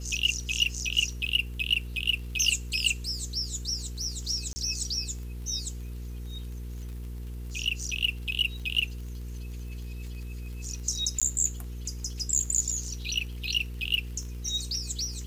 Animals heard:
Pygmy Batis, Red-fronted Prinia, Yellow-breasted Apalis